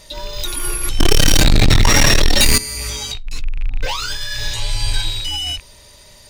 Robotic Repair
An attempt at creating an android robot being repaired. Although, it does sound like it could be an angry printer just as well..
The basic method is fairly minimal. Just a saw and square wave being ring modulated in real-time.
alien, android, artificial, computer, film, futuristic, games, machine, mechanics, repair, robotic, Sci-fi, technology